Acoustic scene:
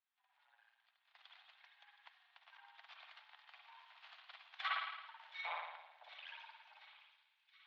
kitchen